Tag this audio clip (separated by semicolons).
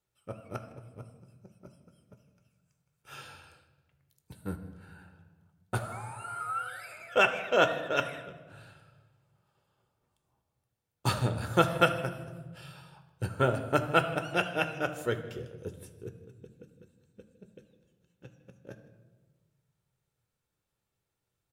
Guffaw; Giggle; Laughing; Snicker